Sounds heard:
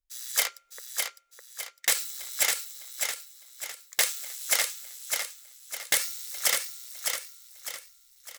camera, mechanisms